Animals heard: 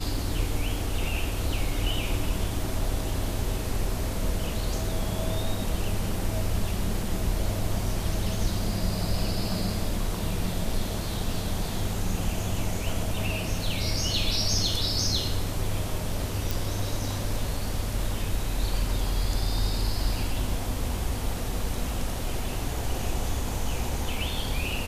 Black-and-white Warbler, Chestnut-sided Warbler, Common Yellowthroat, Eastern Wood pewee, Ovenbird, Pine Warbler, Red-eyed Vireo, Scarlet Tanager